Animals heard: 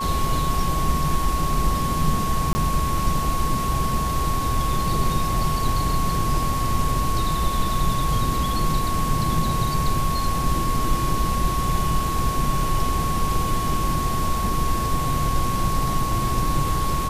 Ovenbird, Winter Wren